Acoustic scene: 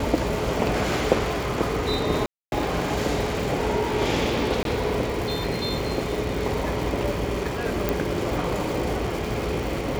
subway station